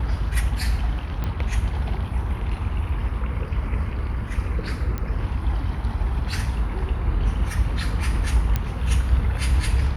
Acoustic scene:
park